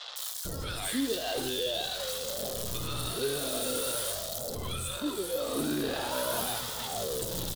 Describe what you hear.
dumb moans
Me moan and roar in my recorder like aggressive lunatic